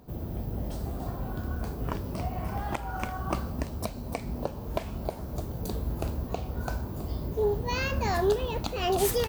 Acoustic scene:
residential area